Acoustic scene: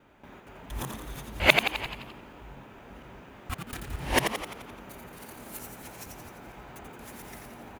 kitchen